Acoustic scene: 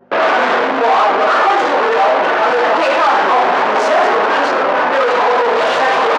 cafe